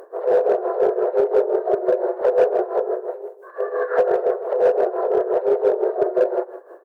Looped Airport Noise 3
Another tribal-ish loop.
beat, loop